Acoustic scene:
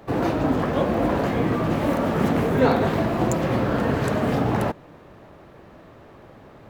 crowded indoor